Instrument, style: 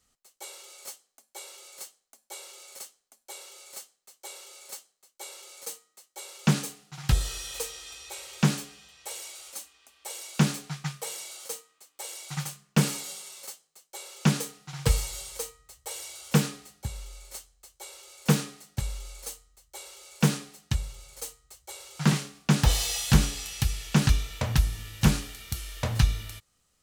drum kit, jazz